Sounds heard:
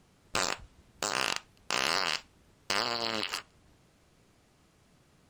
fart